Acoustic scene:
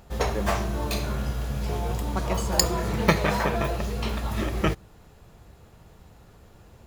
restaurant